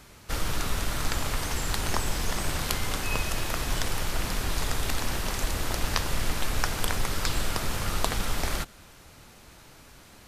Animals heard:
American Crow, Blackburnian Warbler, Wood Thrush